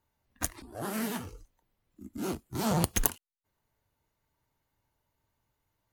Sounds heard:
zipper (clothing), domestic sounds and home sounds